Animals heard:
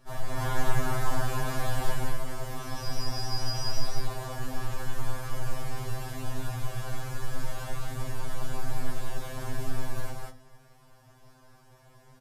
Black-capped Chickadee, Red-eyed Vireo, Yellow-rumped Warbler